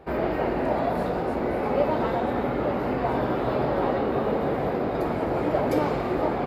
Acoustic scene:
crowded indoor